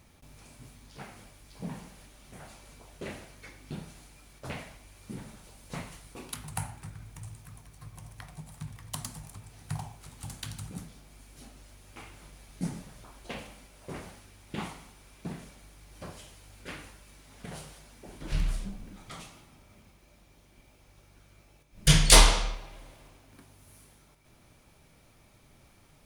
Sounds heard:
door open close, footsteps, keyboard typing